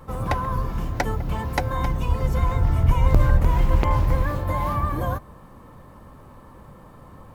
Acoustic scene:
car